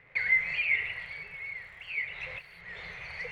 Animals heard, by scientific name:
Isophya speciosa